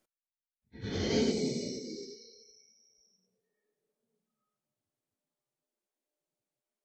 Something big snorting. Made for a werewolf audio drama.